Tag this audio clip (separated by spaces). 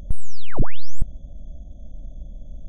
clothoid euler function spiral synthesis